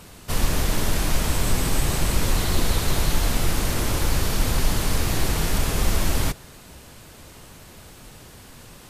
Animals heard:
Golden-crowned Kinglet, Yellow-rumped Warbler